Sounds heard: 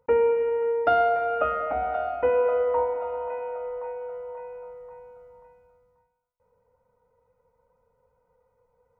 piano, keyboard (musical), musical instrument, music